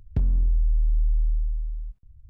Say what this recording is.
Ultra Subs 003
Ultra Subs were created by Rob Deatherage of the band STRIP for their music production. Processed for the ultimate sub experience, these samples sound best with a sub woofer and probably wont make alot of sound out of small computer speakers. Versatile enough for music, movies, soundscapes, games and Sound FX. Enjoy!
bass, drum, kick, lowend, thump, strip, subs